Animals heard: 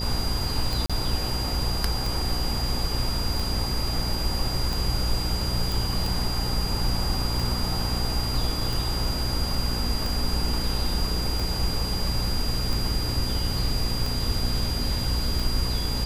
Blue-headed Vireo, Ovenbird